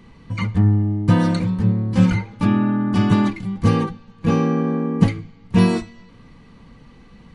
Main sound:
guitar